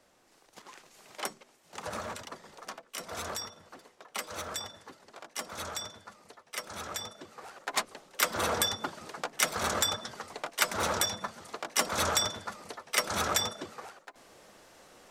snowmobile false starts pulling cord1 nothing
snowmobile false starts pulling cord nothing
cord, false, pull, snowmobile, starts